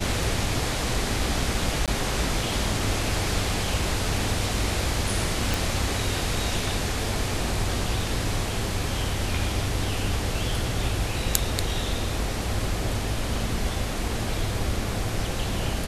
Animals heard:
Scarlet Tanager